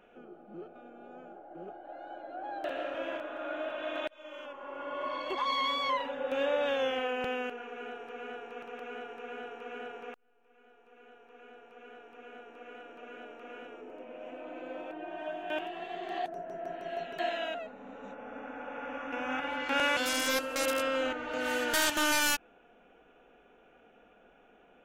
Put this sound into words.
glitched crying
creepy, crying, glitched